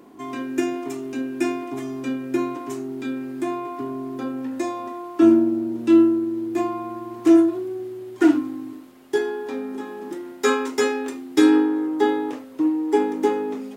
String Fingers
Uneek guitar experiments created by Andrew Thackray
Instrumental, strings